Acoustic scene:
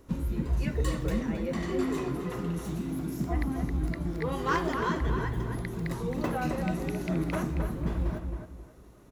restaurant